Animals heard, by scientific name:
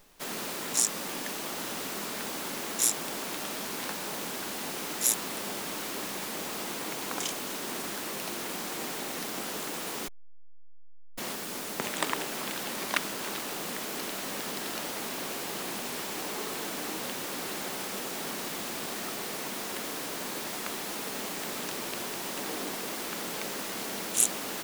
Chorthippus brunneus